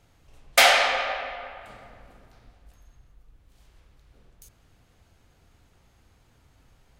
A Plastic-Metal Object hits the Large Concrete Basement Floor
An object thrown on a stone floor in an empty basement. Recorded in stereo with RODE NT4 + ZOOM H4.
smashing, echo, basement, hit, church, plastic, smash, stone, floor, room, hitting